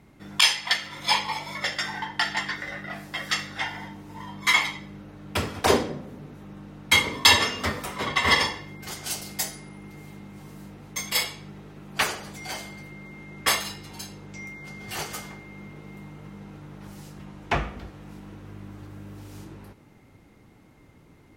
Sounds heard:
cutlery dishes, microwave, phone ringing